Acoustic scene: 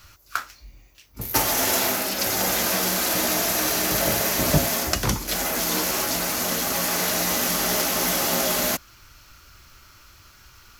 kitchen